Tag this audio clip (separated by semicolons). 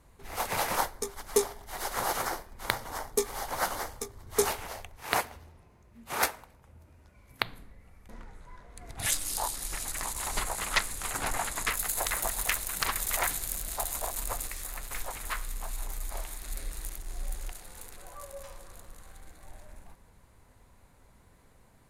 Belgium; CityRings; Composition; Soundscape; Stadspoortschool